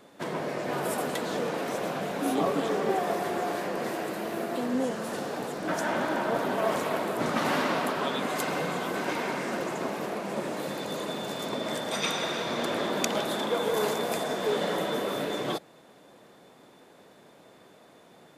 Public Space big
recorded in a large inside space with lots of echoing chatter
open, talk, ambience, chatter, people, caf, field-recording, chatting, food, talking, ambiance, hospital, crowd, soundscape, general-noise, space